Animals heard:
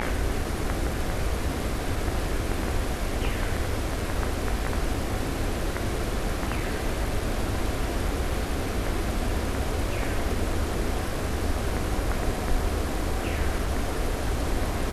Veery